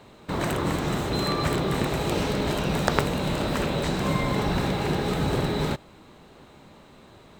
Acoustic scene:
subway station